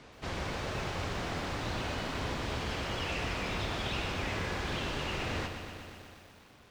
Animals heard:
Black-headed Grosbeak